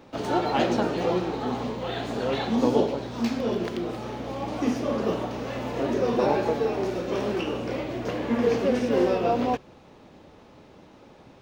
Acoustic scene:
crowded indoor